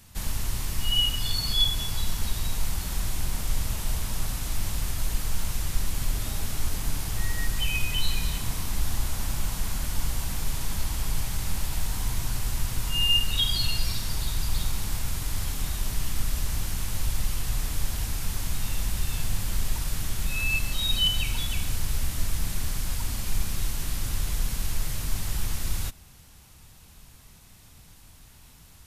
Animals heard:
Blue Jay, Hermit Thrush, Ovenbird